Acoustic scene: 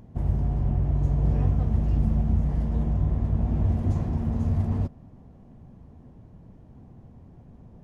bus